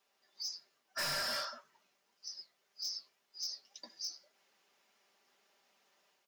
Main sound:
sigh